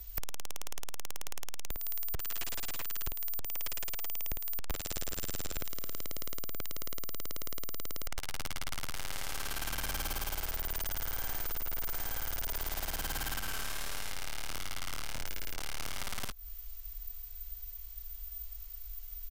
Computer Glitch 1
This sound was made by importing a picture into Audacity, no mangling used. You may do so as much as you like. Made with Audacity.
glitch, robot, science, sound-art, technology